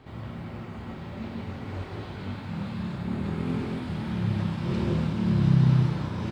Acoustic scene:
residential area